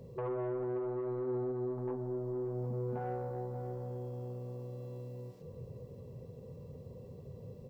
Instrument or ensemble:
dan tranh